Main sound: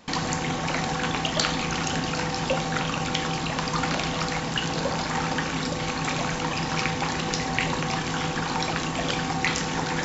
pump